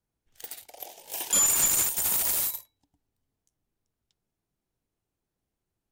Coins being poured
Coins, Money, Sound-effect